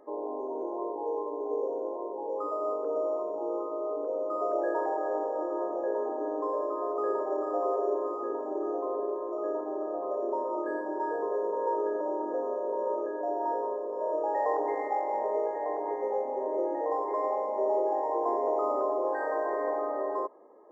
Generative Ambient Sine Bells [100bpm] [D Sharp Major]
free, meditative